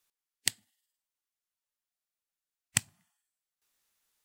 SMALL SIZE TOGGLE SWITCH
A small toggle switch, on and off.
switches, click, toggle, electricity, switch, domesticclunk, small